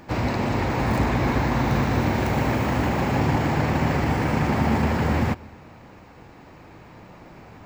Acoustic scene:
street